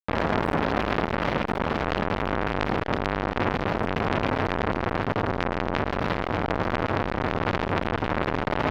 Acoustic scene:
subway